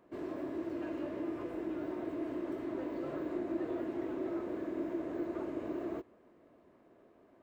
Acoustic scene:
subway station